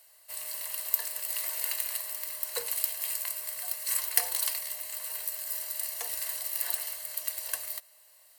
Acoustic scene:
kitchen